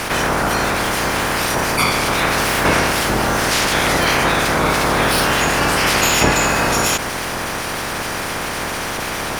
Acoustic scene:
restaurant